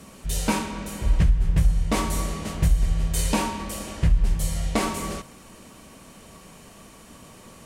Rock beat loop 13 - loop ride pattern - Remix Lowbass 2
Massive low bass in kick, ride pattern, lots of reverb.
trippy, loop, bass, drum